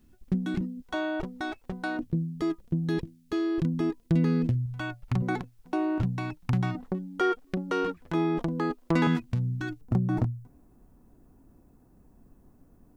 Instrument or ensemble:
acoustic guitar